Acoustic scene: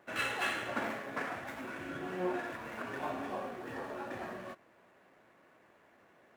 crowded indoor